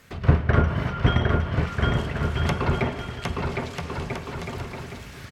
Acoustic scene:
kitchen